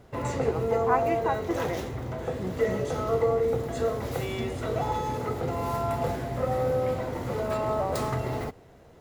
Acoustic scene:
crowded indoor